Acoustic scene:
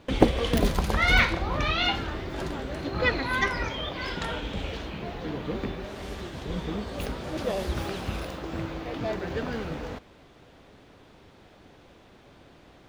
park